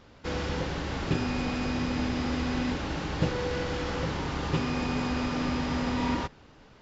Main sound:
slide rail